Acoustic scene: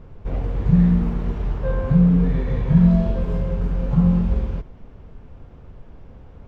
cafe